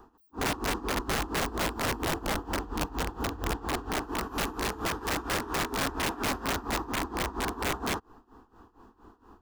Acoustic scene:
street